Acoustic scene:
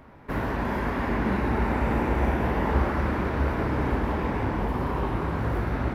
street